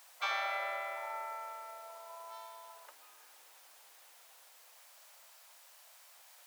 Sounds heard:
acoustic guitar, strum, guitar, plucked string instrument, musical instrument, music